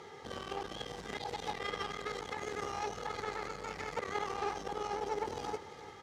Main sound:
mosquito